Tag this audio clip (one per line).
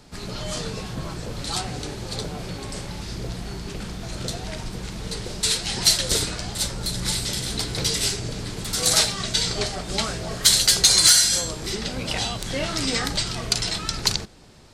field-recording
interior
crowd
shopping
christmas
store